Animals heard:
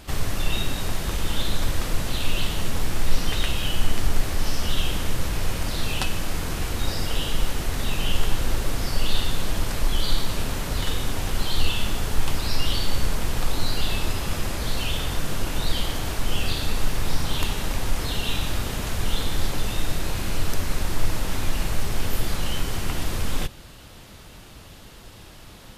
Red-eyed Vireo